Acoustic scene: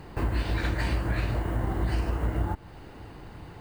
park